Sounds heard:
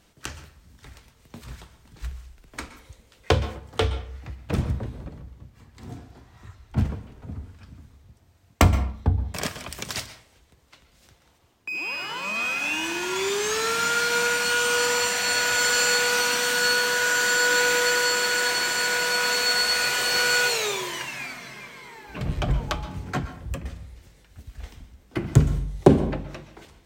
footsteps, vacuum cleaner, wardrobe drawer open close